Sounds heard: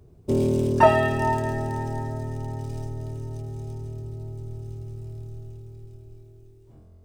piano, keyboard (musical), musical instrument, music